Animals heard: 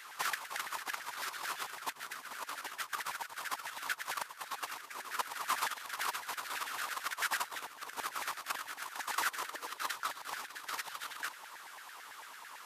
Red-eyed Vireo